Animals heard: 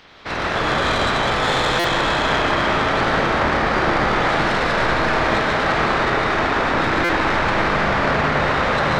Blue Jay